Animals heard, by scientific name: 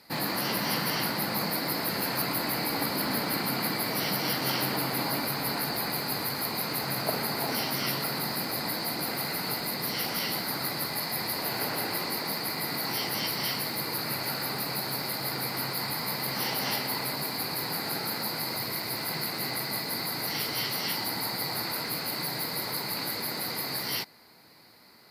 Pterophylla camellifolia